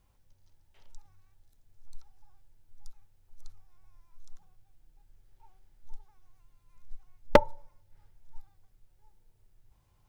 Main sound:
mosquito